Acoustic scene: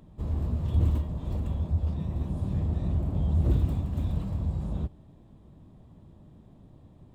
bus